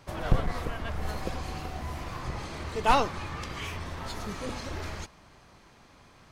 SonicPostcard SASP BernatJoan
6th-grade, santa-anna, sonicpostcard, spain